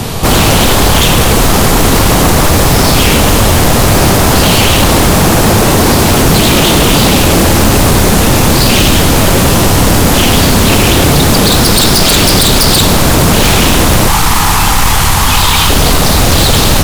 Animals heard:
Ovenbird, Red-eyed Vireo